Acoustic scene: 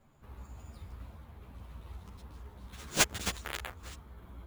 park